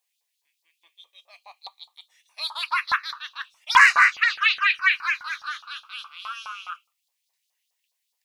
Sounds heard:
laughter, human voice